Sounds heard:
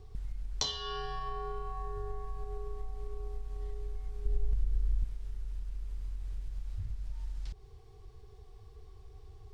dishes and pots and pans, domestic sounds and home sounds